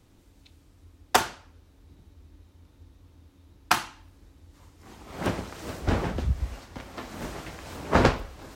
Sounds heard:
light switch